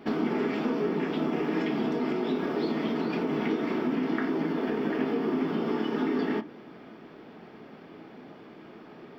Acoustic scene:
park